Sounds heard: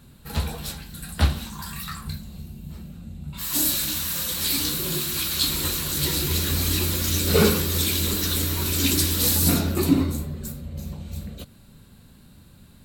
footsteps, running water